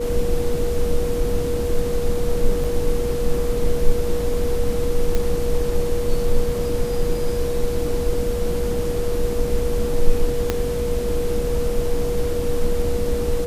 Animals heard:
Black-throated Green Warbler